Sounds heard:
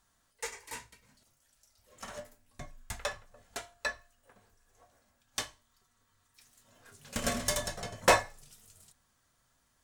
sink (filling or washing), domestic sounds and home sounds